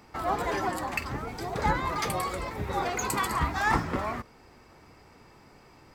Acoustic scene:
park